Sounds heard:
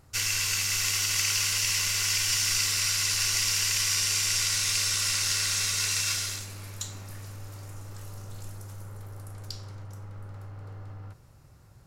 bathtub (filling or washing), domestic sounds and home sounds